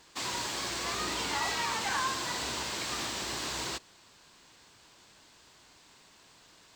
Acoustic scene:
park